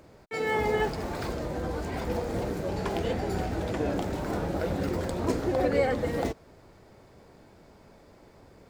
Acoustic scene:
crowded indoor